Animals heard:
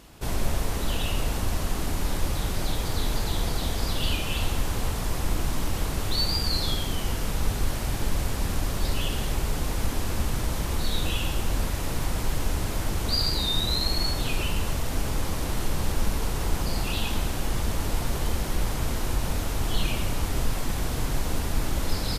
Eastern Wood pewee, Ovenbird, Red-eyed Vireo